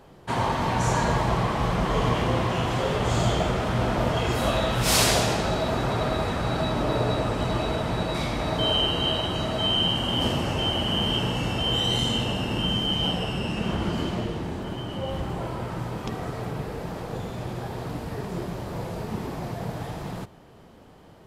city noise subway station
Some city noise recorded in a not very busy subway station in Shenzhen, China.
automatic-door, broadcast, city-noise, field-recording, subway, train